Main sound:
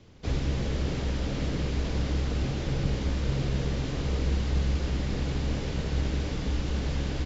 fan